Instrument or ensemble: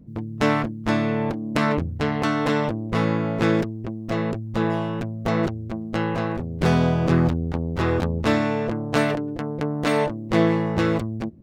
acoustic guitar